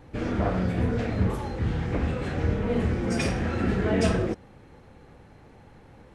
14.09.15 zajazd chrobry restaurant
14.09.2015: around 16.00. Zajazd Chrobry restaurant in Torzym (Poland).